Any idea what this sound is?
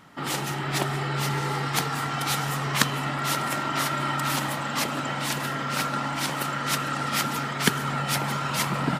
The sound of me spinning and stomping my sandals through some grass about 3 inches in length.
Recorded in Winter Park, Colorado, United States of America, on Wednesday, July 17, 2013 by Austin Jackson on an iPod 5th generation using "Voice Memos."
For an isolated sample of the bus in the background, go to:
step, foot, footsteps, grass